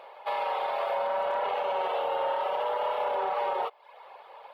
VIRAL FX 03 - C2 - SPACE SWEEPING FREQUENCIES with long delay fades
Slowly sweeping frequencies with a very slowly fading away delay. Created with RGC Z3TA+ VSTi within Cubase 5. The name of the key played on the keyboard is going from C1 till C6 and is in the name of the file.